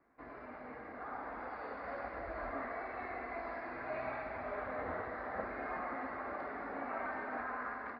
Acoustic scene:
subway station